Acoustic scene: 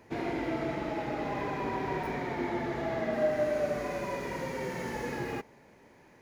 subway station